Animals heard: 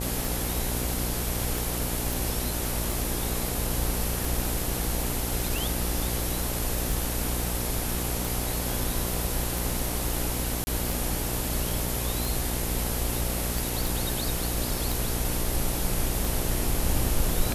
Hawaii Amakihi